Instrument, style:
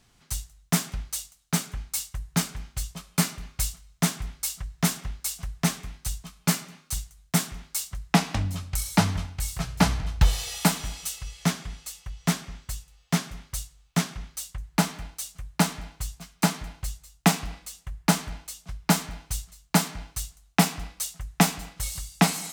drum kit, rock